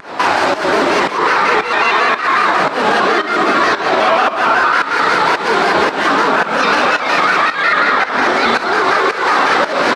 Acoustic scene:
crowded indoor